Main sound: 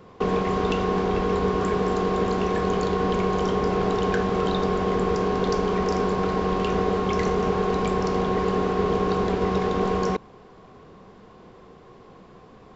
pump